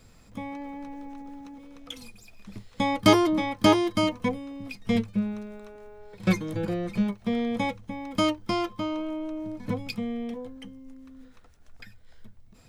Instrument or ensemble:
acoustic guitar